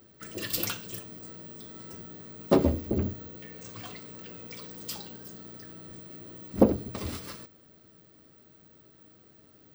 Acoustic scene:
kitchen